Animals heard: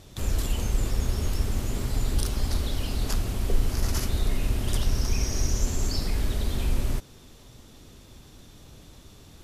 Black-and-white Warbler, Northern Parula, Red-eyed Vireo